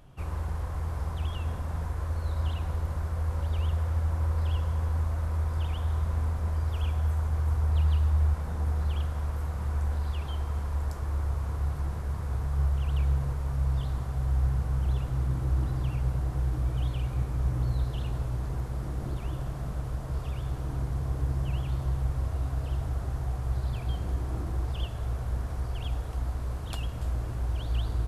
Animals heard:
Red-eyed Vireo